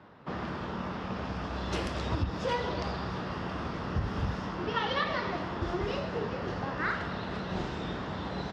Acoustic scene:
residential area